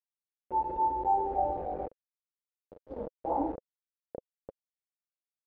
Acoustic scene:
elevator